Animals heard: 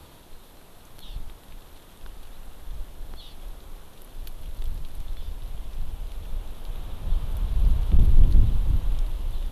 Hawaii Amakihi